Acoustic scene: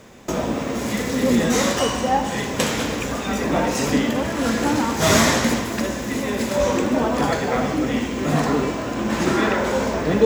restaurant